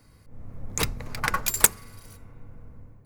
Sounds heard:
coin (dropping), domestic sounds and home sounds